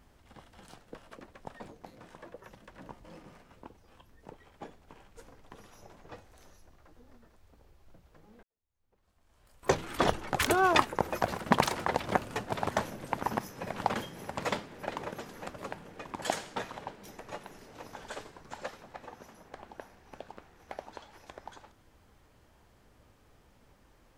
SE HORSE & wagon coming forward from far - stops - slow start - dynamic start
carriage, horse, wagon